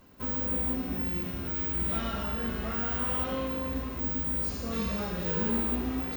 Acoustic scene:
restaurant